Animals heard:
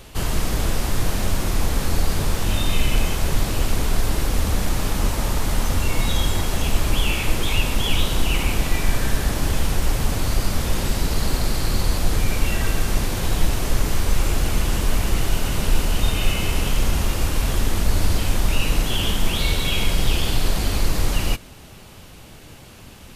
Blackburnian Warbler, Pine Warbler, Red-eyed Vireo, Scarlet Tanager, Wood Thrush